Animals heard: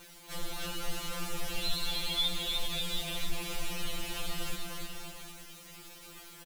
American Crow, Eastern Wood pewee, Red-eyed Vireo, Scarlet Tanager